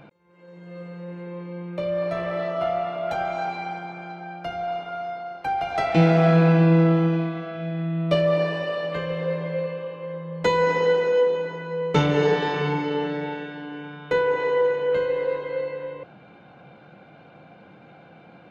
quarter cine
These harps and piano are apart of the other epic music made within logic
cinematic, film, harp, movie, orchestral, piano, repetition, slow, strings